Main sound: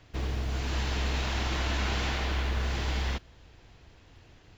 fan